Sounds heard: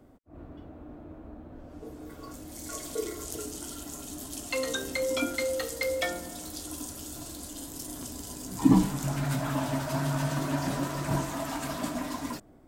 phone ringing, running water, toilet flushing